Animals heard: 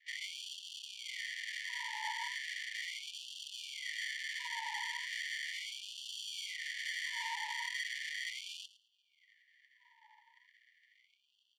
unidentified bird